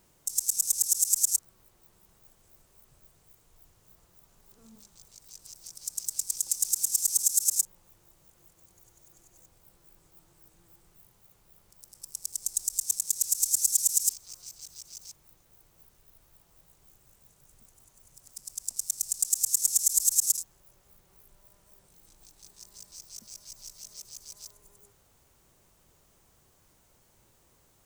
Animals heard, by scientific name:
Chrysochraon dispar